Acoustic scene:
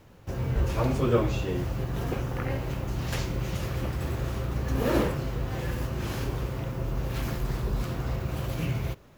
crowded indoor